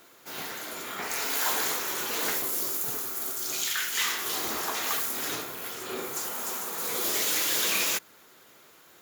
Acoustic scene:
restroom